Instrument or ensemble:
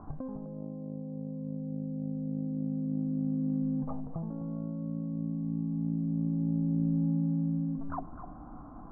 electric guitar